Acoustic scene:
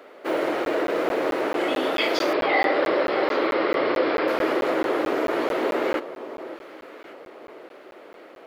elevator